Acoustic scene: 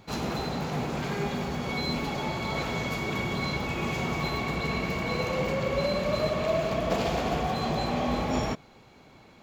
subway station